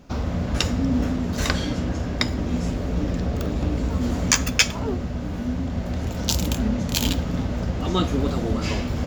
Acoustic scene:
restaurant